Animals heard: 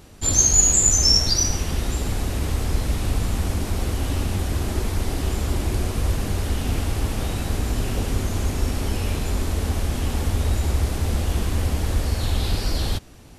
Brown Creeper, Common Yellowthroat